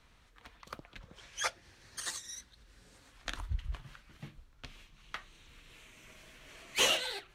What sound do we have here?
Scrubbing rubber gloves over a thick glass surface producing typical squeak.